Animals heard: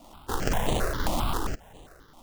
Ovenbird, Red-eyed Vireo